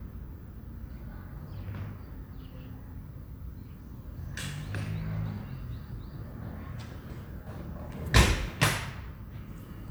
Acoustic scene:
residential area